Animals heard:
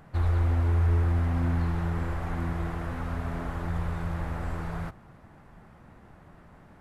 American Goldfinch